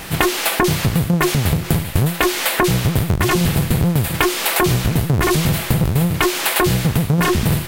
Aerobic Loop -24
A four bar four on the floor electronic drumloop at 120 BPM created with the Aerobic ensemble within Reaktor 5 from Native Instruments. Very weird electro loop. Normalised and mastered using several plugins within Cubase SX.